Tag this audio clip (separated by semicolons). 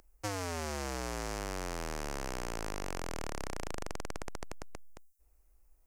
low; beep